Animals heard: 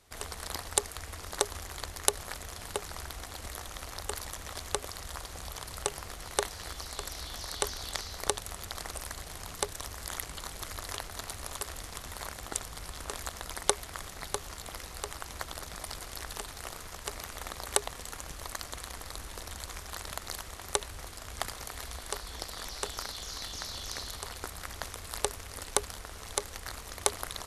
Ovenbird